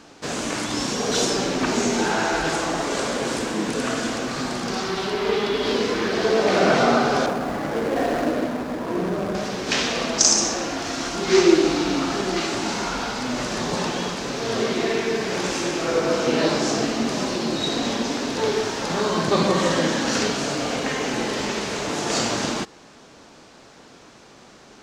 Recorded at a modern art exhibition with a Canon D550.